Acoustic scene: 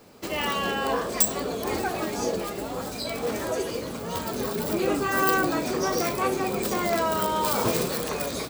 crowded indoor